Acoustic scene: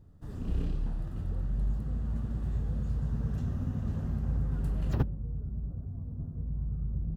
bus